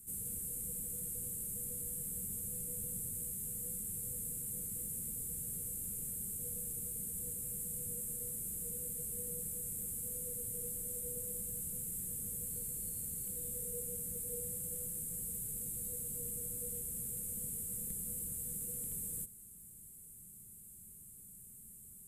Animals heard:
Black-throated Green Warbler